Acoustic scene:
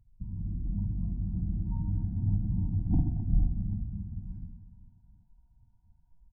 car